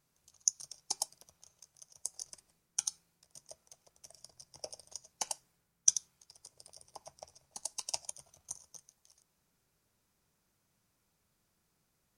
013 - Laptop Keyboard.L
Sound of a laptop keyboard while typing.